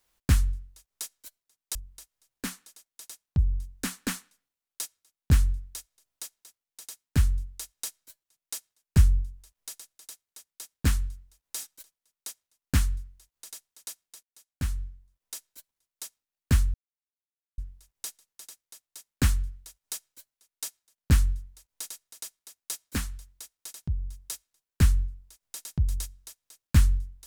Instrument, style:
drum kit, reggae